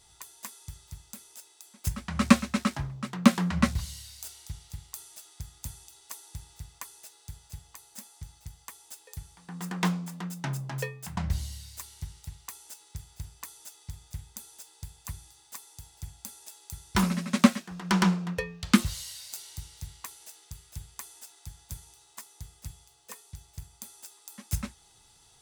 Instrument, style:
drum kit, latin